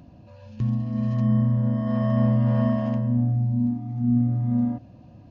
playing with a box micro contact
home, made, instrument, ambient